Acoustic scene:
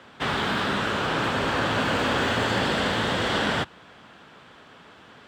street